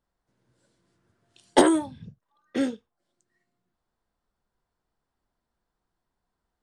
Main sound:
throat clearing